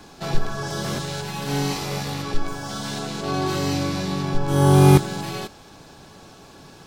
One of four somewhat related sounds, somewhat droning, somewhat glitchy. It's late, I hit record, the red light scares me.
ambient, delay, drone, experimental, glitch